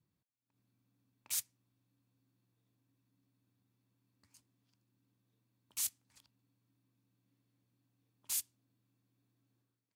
Spray sound. You can use it in your foley projects. Recorded on Logic Pro X with Rode NTG-3 and Audient iD4. EQ was applied to lower frequencies only to reduce noise.
deodorant, spray, spraying